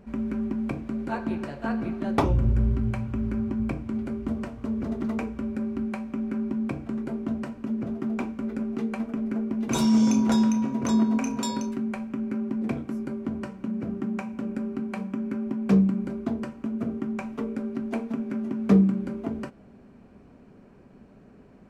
Mridangam in electroacoustic music
This is a recording made in a rehearsal session for an electroacoustic orchestra, where a mridangam is played throughout against the backdrop of an ambient soundscape of electro-acoustic orchestra.